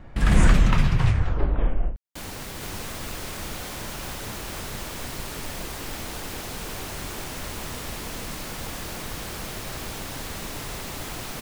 Slowdown sound effect originally created by Benboncan shortened. This is the slow down version.